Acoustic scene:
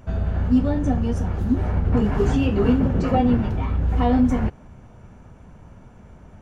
bus